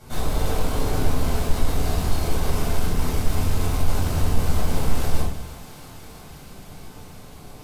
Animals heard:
Winter Wren